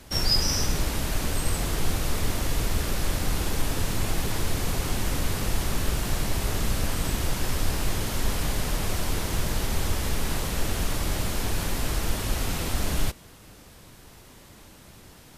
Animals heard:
Black-throated Green Warbler